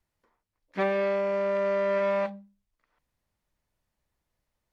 Part of the Good-sounds dataset of monophonic instrumental sounds.
instrument::sax_baritone
note::G
octave::3
midi note::43
good-sounds-id::5512
Intentionally played as an example of bad-richness